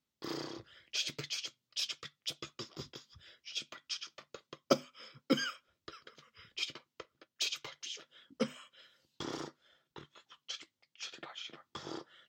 A humorous sputtering car effect made with my mouth.